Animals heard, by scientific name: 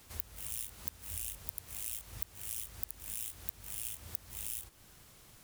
Myrmeleotettix maculatus